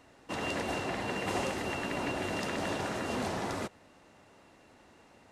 Brussels subway 2
Brussels subway metro underground
underground, Brussels, subway